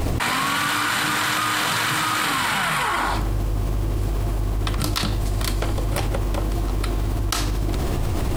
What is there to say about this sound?
Sound of shredder.
Recorded: 2012-10-22.
paper, office, noise, shredder